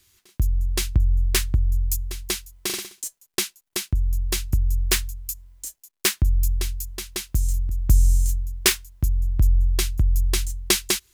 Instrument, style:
drum kit, funk